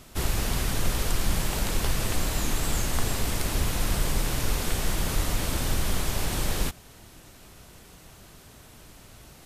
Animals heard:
Black-and-white Warbler